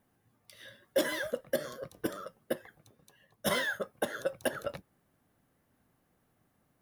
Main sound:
cough